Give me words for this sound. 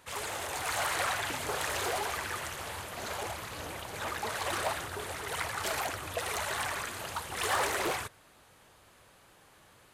Pienet aallot hiekkarantaan, liplatus / Small waves on the beach, lapping
Järven pienet aallot liplattavat rannassa lähellä.
Paikka/Place: Suomi / Finland / Hiidenvesi
Aika/Date: 21.09.1993